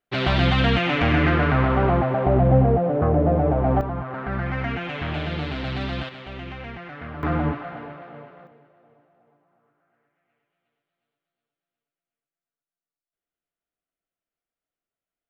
This soundwave is the synthesis of a guitar and a piano, both run through heavy distortion, and looped.
arp, music, electronica, techno